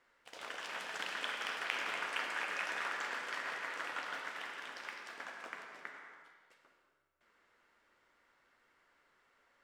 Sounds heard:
applause, crowd, human group actions